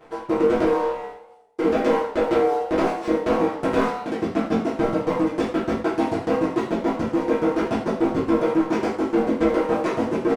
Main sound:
drums